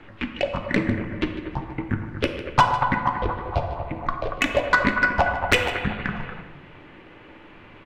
This is short, quiuck fank minor composition. Key in Am.
Made record through "presonus inspire 1394".
chord, chords, clean, delay, electric, fank, guitar, Minor, music, phase, power-chord, Quick, reverb, reverberation, solo, song, string